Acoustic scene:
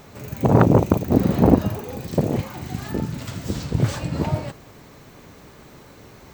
park